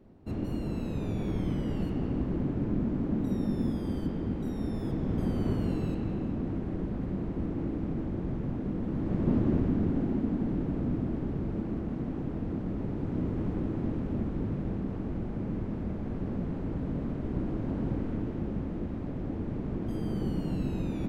Far Ocean and Gulls
In Ableton's Operator instrument, I used a white noise oscillator with one Max for Live LFO modulating the LFO on the instrument, another MfL LFO modding the frequency cut off of its LPF and another LFO mapped to that same filter's resonance to emulate ocean waves and wind. All LFO depths are pretty shallow and set to random for a natural sound. The birds were an additional high frequency Saw Wave oscillator with a slow downward Saw Wave LFO with a HPF with a mid-range cutoff and slightly above midrange resonance. Everything was put through a Convolution Reverb in the end.
Ableton, beach, birds, coast, LFO, ocean, sea, seaside, shore, surf, synthesis, water, wave, waves, wind